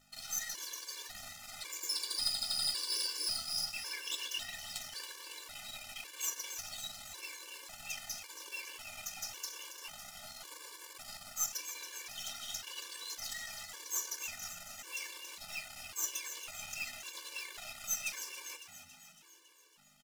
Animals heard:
Black-backed Puffback, Collared Sunbird